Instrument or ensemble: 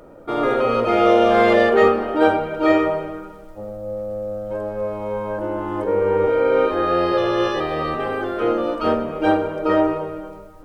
wind octet